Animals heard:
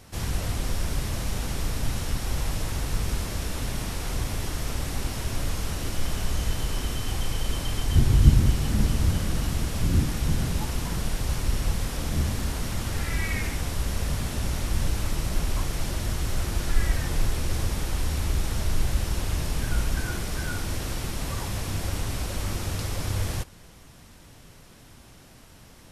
Long-tailed Manakin